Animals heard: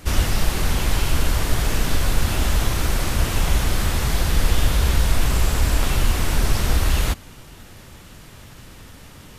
Red-eyed Vireo